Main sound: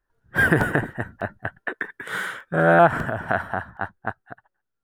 laughter